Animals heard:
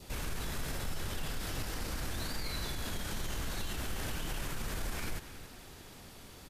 Black-throated Blue Warbler, Eastern Wood pewee, Red-eyed Vireo, Veery